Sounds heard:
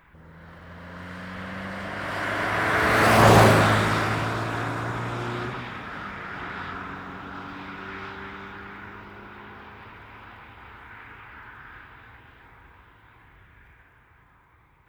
car passing by, car, motor vehicle (road), vehicle